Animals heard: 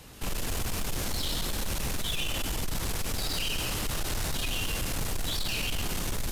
Red-eyed Vireo